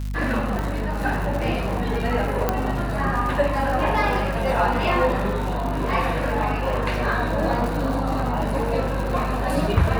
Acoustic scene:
cafe